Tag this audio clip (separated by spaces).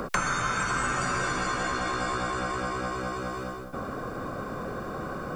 time magic stop